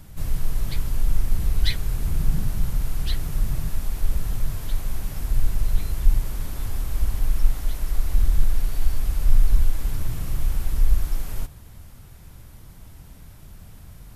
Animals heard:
Gray-crowned Rosy-Finch, White-crowned Sparrow